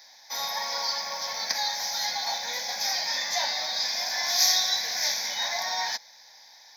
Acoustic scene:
crowded indoor